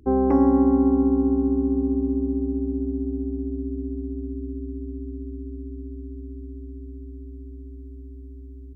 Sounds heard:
piano, keyboard (musical), musical instrument, music